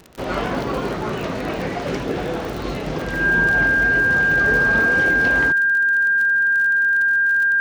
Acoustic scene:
subway station